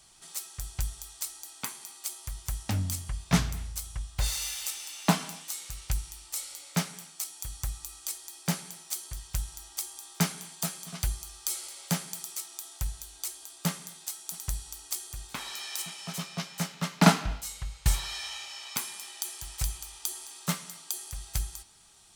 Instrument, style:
drum kit, rock